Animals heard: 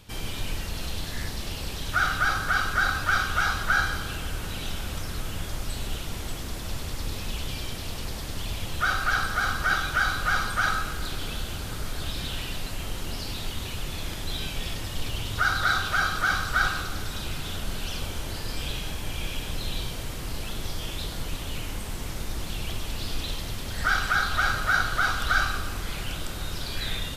American Crow, Blue Jay, Chipping Sparrow, Mallard, Red-eyed Vireo